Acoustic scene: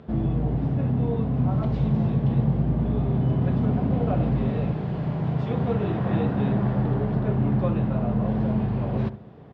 bus